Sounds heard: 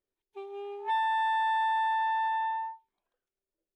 wind instrument and woodwind instrument, musical instrument, music